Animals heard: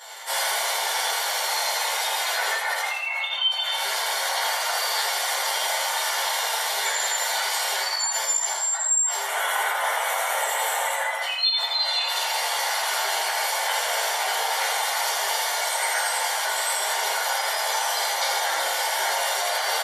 Golden-crowned Kinglet, Hermit Thrush